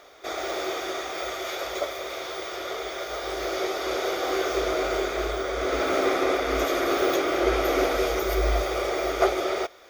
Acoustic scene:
bus